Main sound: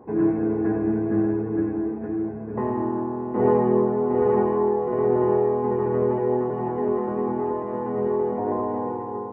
piano